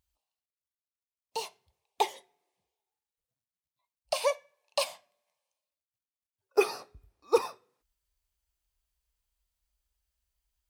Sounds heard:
cough, respiratory sounds